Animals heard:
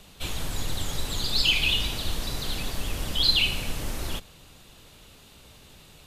Black-and-white Warbler, Ovenbird, Red-eyed Vireo